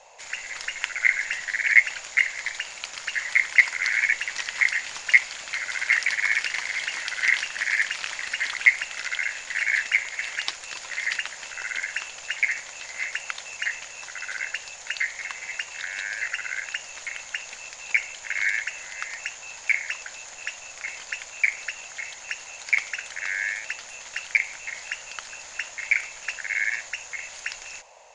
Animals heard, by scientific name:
Leptodactylus podicipinus, Pithecopus azureus